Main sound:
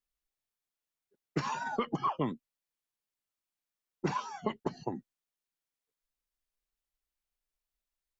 cough